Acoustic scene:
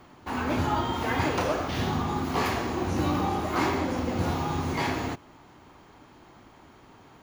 crowded indoor